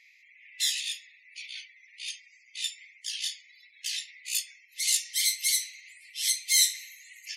Calls from two Sun Conures. This recording has been filtered to remove people talking, but the bird calls are not affected. Recorded with an Edirol R-09HR.
zoo, rainforest, jungle, parrot, parakeet, aviary, exotic, tropical, conure, bird, birds